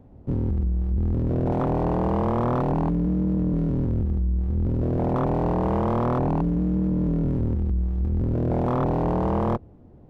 quantum radio snap033
Experimental QM synthesis resulting sound.
drone, soundeffect, sci-fi, experimental, noise